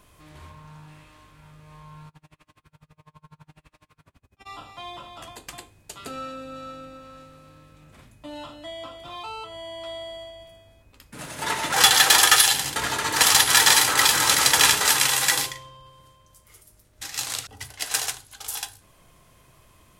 Peliautomaatti, "Potti" / Old arcade game, "Kitty", mechanical playing sounds, some elctronic signals, big win, coins tinkle
Pelaamista, automaatin mekaanisia peliääniä ja sähköisiä signaaleja, lopussa iso voitto, rahan kilinää, kolikot kerätään.
Paikka/Place: Suomi / Finland / Kitee, Kesälahti
Aika/Date: 21.08.1993
Kolikot, Coin, Peli, Device, Laitteet, Suomi, Money, Arcade-game, Yle, Automaatti, Finland, Gambling, Gamble, Slot-Machine, Finnish-Broadcasting-Company, Laite, Soundfx, Raha, Uhkapeli, Game, Machine, Pelaaminen